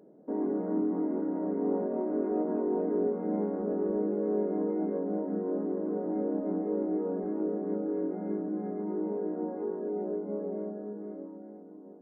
hg s-piano penta down 1 smooth pad
pad, drone, evolving, warm, smooth, ambient, pentatonic